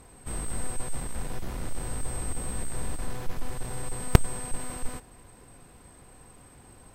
So I finished a skype convo with a buddy of mine and when we hung up I heard this weird noise... So I explored it, This recording is basically the odd noises my computer makes when My mic is plugged in, Only editing I did was a 1 DB amplification. The rest is as is, The begining "zoom" noises are my maximizing and minimizing windows, then I scroll a bit then I unplug the mic and it hisses and sounds like a radio for a bit... enjoy... I know I did.